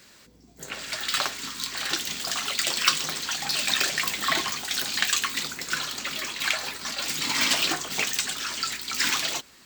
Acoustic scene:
kitchen